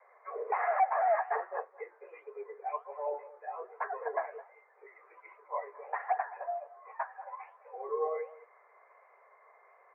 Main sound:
cough